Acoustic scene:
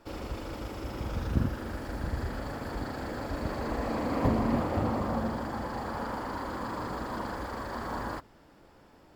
street